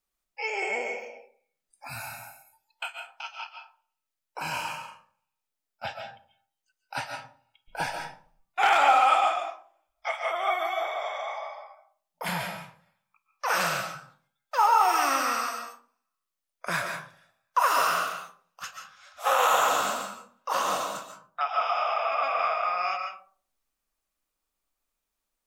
Pain part 2: groan, torture, suffering, despair, man, male
torture, suffering, man, horror, voice, despair, pain, groan, male